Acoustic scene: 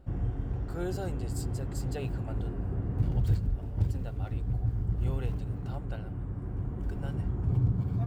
car